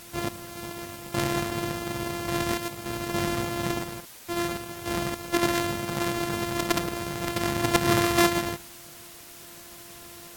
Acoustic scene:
elevator